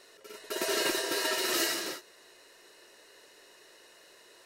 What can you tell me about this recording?
Hi-Hats noise. Recorded with Edirol R-1 & Sennheiser ME66.
hi-hats, hihat, hihats, noise, hi-hat